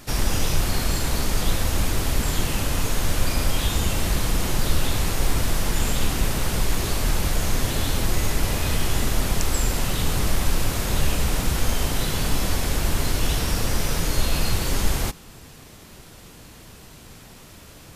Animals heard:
Black-throated Green Warbler, Golden-crowned Kinglet, Hermit Thrush, Red-eyed Vireo